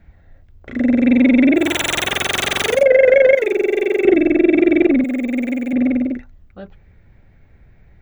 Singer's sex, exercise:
female, arpeggios